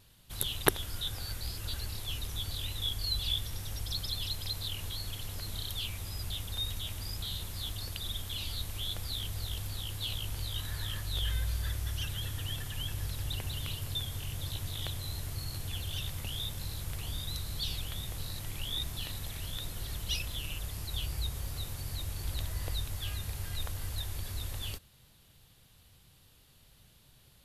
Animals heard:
Erckel's Francolin, Eurasian Skylark, Hawaii Amakihi